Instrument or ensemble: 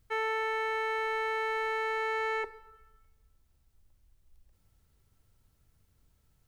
accordion